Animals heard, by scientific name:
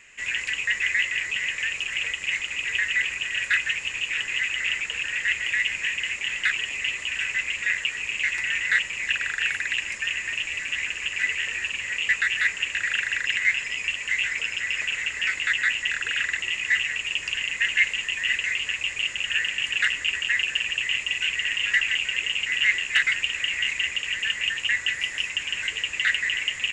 Boana bischoffi, Sphaenorhynchus surdus